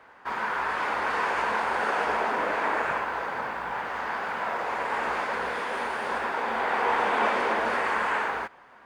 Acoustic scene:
street